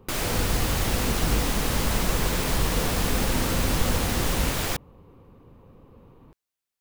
Budapest Metro line 2. The train is going deeper and deeper into the ground between station Stadionok and station Keleti Pályaudvar.
Stereo remix.
railway, subway, vehicle, horror, train, fast, budapest, motor, thriller, metro, field-recording